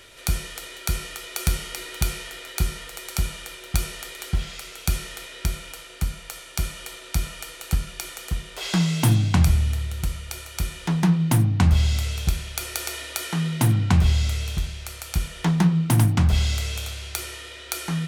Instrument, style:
drum kit, jazz